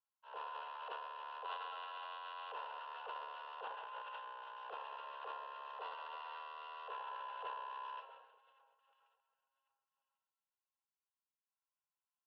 2013 rave 110 bpm 1
1. part of the 2013 rave sample. Rave techno like instrumental loop